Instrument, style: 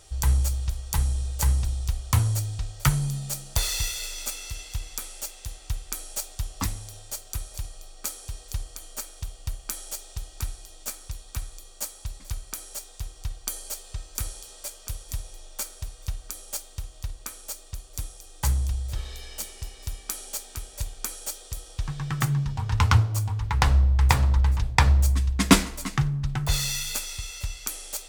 drum kit, latin